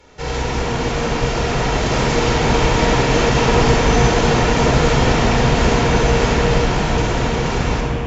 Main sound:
fan